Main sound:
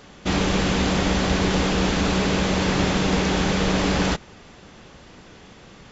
pump